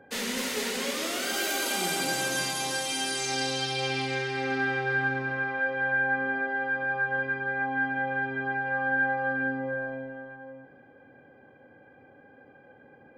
Stinger Build Up
A quick nail biting sound which builds in speed to get anxiety up. Use it wisely.
creepy, scary, horror, tense, stinger